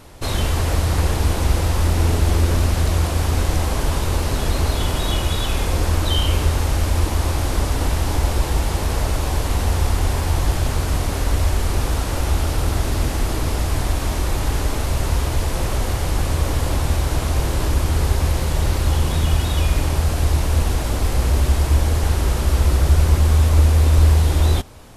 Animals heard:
Veery, Yellow-throated Vireo